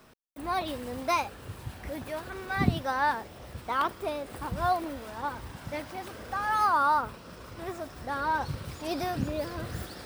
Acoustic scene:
residential area